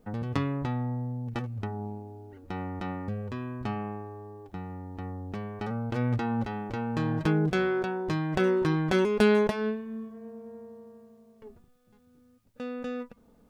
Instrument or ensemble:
acoustic guitar